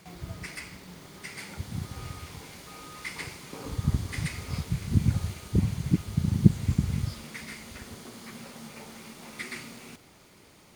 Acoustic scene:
park